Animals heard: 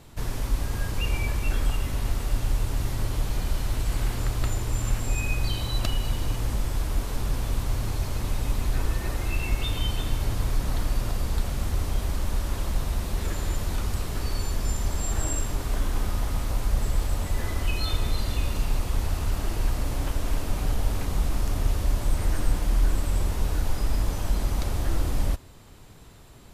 Golden-crowned Kinglet, Hermit Thrush